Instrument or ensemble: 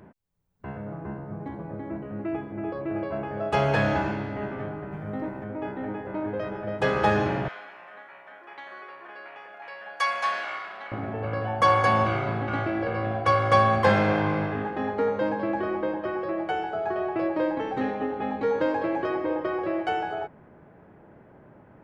solo piano